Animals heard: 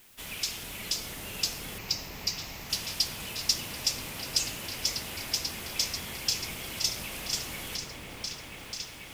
Northern Double-collared Sunbird